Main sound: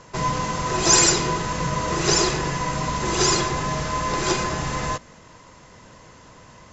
slide rail